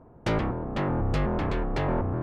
MOV. baix electro
electronic bass computer Logic
bass, electronic